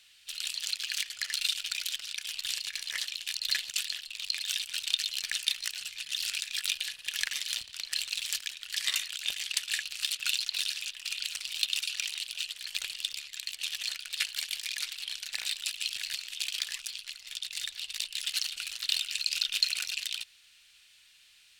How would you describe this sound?
hard Loop sample for a wood and seeds rattle for virtual instruments